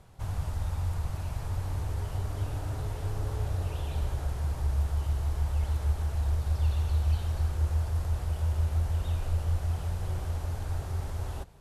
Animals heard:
Red-eyed Vireo